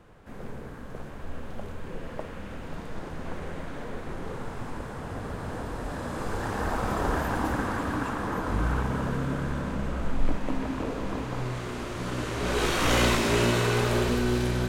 Nightly Dutch Traffic with Tire Squeaking 2
Recording of a traffic crossing in the Dutch town Hilversum. Recorded with Rode NT4 Stereo (XY) Mic and the Zoom H4 recorder.
vehicles, stereo, driving, town, recording, place, car, ambience, nightly, engine, city, moped, village, crossing, traffic